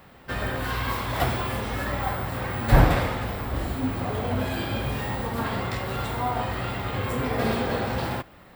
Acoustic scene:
cafe